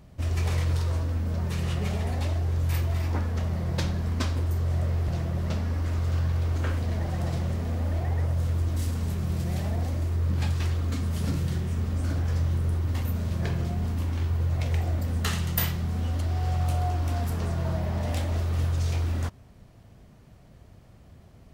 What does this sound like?
Sound mixed for the podcast Made Up Talk show.